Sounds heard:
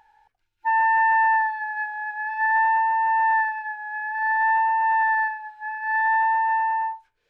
wind instrument and woodwind instrument, musical instrument, music